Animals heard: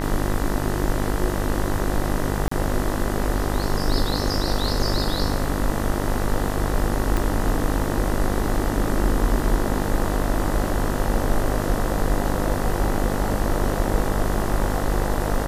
Common Yellowthroat